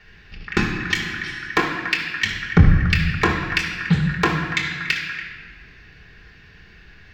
abstract-electrofunkbreakbeats 090bpm-remixdafunk
this pack contain some electrofunk breakbeats sequenced with various drum machines, further processing in editor, tempo (labeled with the file-name) range from 70 to 178 bpm, (acidized wave files)
abstract, beat, chill, club, dj, dontempo, downbeat, drum-machine, heavy, reverb, rhytyhm